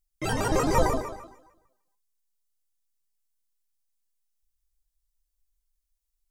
I used FL Studio 11 to create this effect, I filter the sound with Gross Beat plugins.